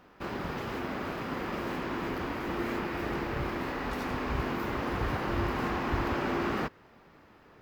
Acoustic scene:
subway station